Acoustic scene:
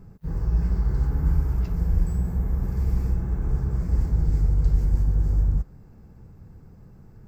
car